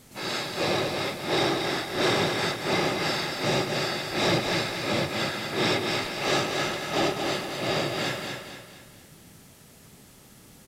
Breaths male faster
Breath recorded for multimedia project
breath, gasp